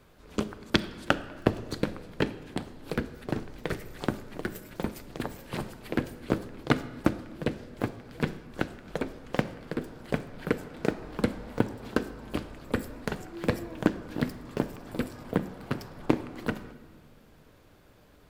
1 man running on pavement
pavement, footsteps